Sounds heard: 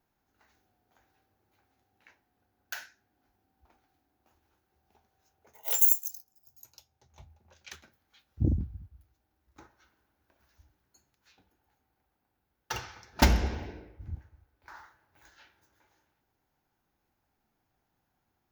door open close, footsteps, keychain, light switch